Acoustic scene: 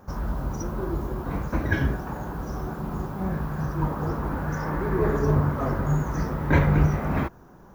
residential area